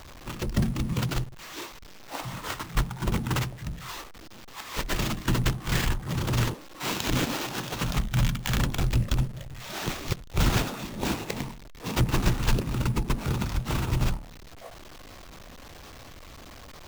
Pasos sobre la nieve
caminando, crack, crunch, footstep, ice, nieve, pasos, snow, snowy, step, walking, winter